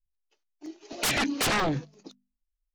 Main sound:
throat clearing